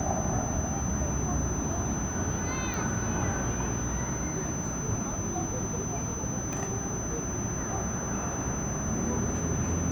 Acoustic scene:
residential area